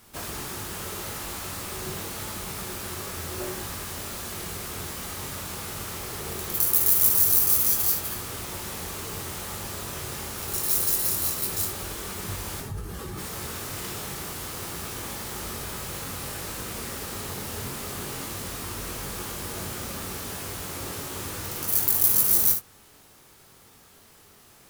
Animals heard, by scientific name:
Roeseliana roeselii